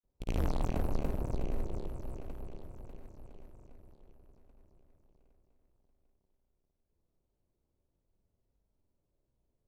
Dirty Hit
Distorted, delayed kick made on a Novation Nova
boom, bang